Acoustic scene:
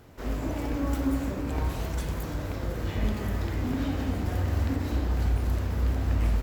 subway station